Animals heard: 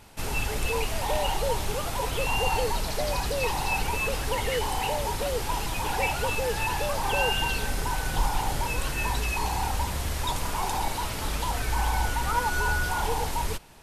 Red-eyed Dove, Ring-necked Dove, Sulphur-breasted Bushshrike